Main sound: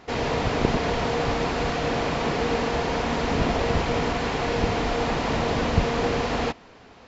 fan